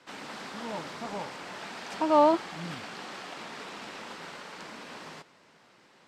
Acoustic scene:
park